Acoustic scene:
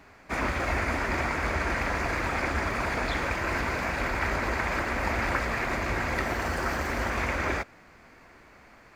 park